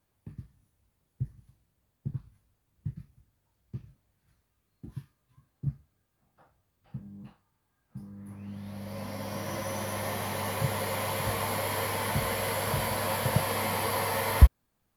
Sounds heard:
footsteps, vacuum cleaner